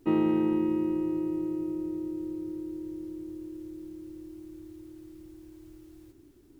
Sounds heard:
acoustic guitar, strum, guitar, plucked string instrument, musical instrument, music